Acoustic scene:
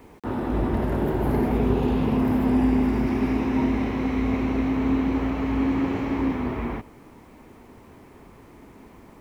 street